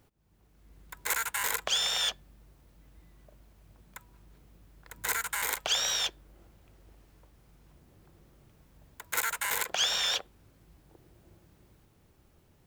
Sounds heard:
camera, mechanisms